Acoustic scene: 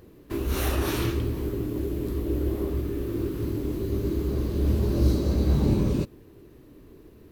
elevator